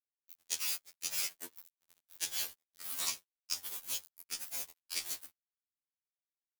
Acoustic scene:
kitchen